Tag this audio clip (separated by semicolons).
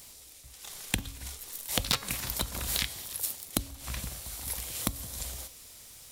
rustle; fall; leaf; rocks